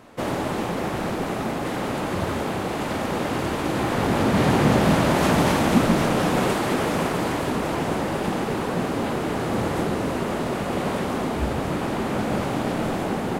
Ola de mar golpeando de frente.
Sea wave frontal hit.